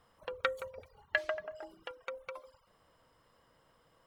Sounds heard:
wind chime, chime, bell